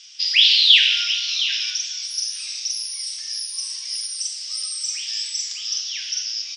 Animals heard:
Dusky-throated Antshrike, Screaming Piha